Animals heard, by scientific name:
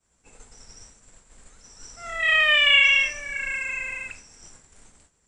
Physalaemus albonotatus